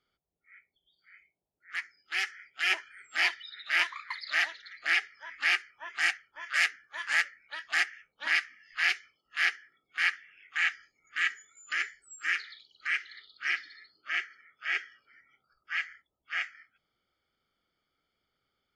Water Birds - 1
bird, birds, duck, ducks, goose, honk, water